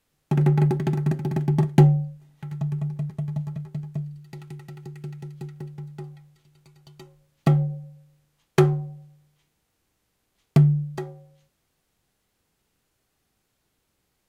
Ceramic Djembe Jamming Small Room
Improvising on an African drum. Should be OK to cut up, sample, loop. Placed the Zoom H2n recorder below it on the floor.